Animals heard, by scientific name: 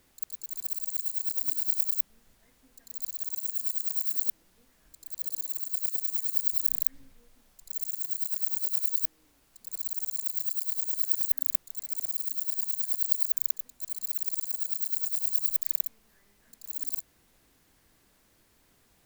Parnassiana tymphrestos